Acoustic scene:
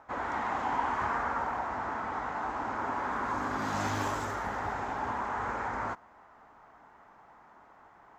street